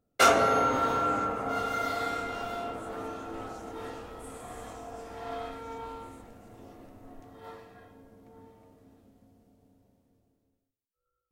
a big crash